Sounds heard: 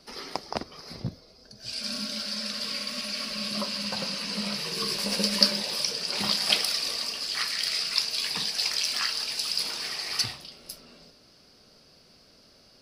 running water, toilet flushing